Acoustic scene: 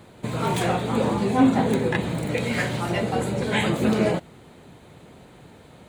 restaurant